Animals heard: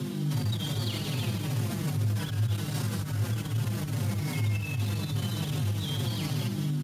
Hermit Thrush, Red-eyed Vireo